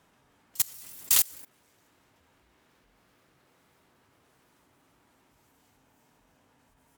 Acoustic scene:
kitchen